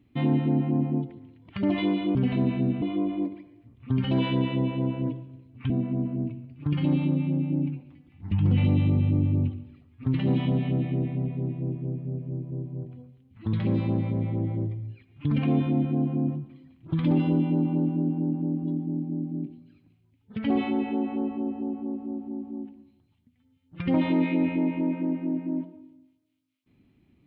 Jazz Vibe
140bpm, 70bpm, C, guitar, jazz, major